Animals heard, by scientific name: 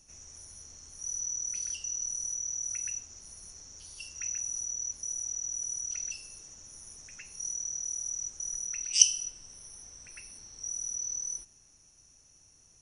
Dendropsophus minutus, Leptodactylus podicipinus